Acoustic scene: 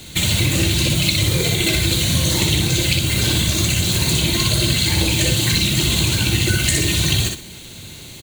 park